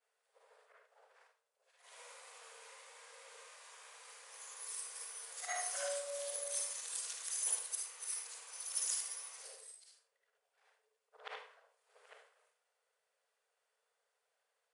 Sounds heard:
bell ringing, footsteps, keychain, running water